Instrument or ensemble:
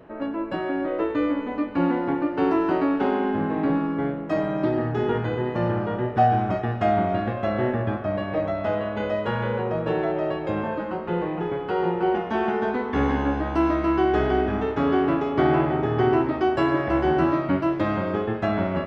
solo piano